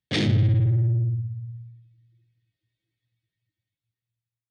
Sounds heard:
guitar, plucked string instrument, musical instrument, music